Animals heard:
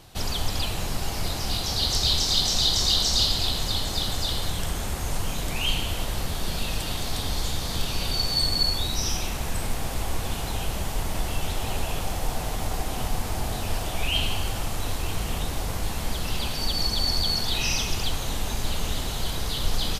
Black-and-white Warbler, Black-throated Green Warbler, Great Crested Flycatcher, Ovenbird, Red-eyed Vireo